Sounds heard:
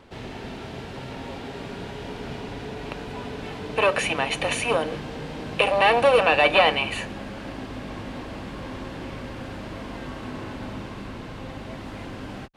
subway and metro and underground, rail transport, vehicle